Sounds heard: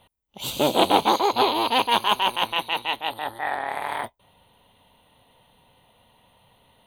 laughter, human voice